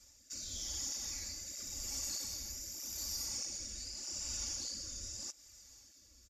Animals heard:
Buff-breasted Wren, unidentified bird